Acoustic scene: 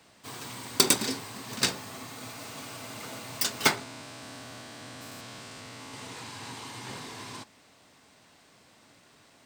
kitchen